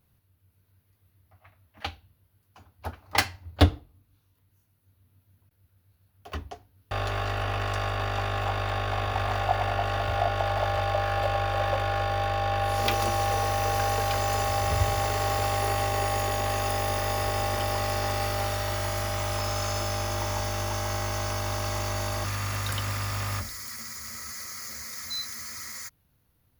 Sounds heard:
coffee machine, running water